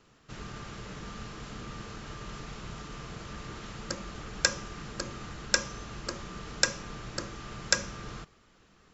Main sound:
valve